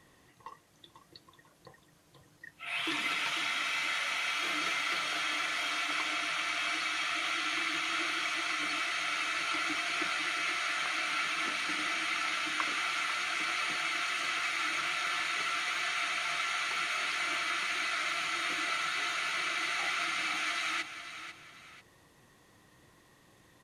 Sink sound record20151219011754
sounds of metal sink. Recorded with Jiayu G4 for my film school projects. Location - Russia.
sink, drain, water